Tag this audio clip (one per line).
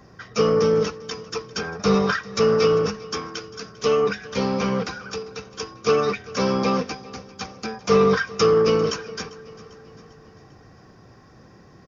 acoustic-guitar
guitar-solo
gibson